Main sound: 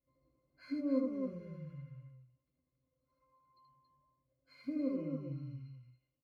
sigh